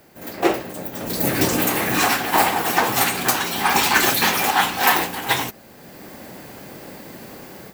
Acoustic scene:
kitchen